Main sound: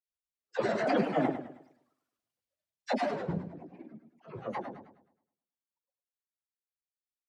cough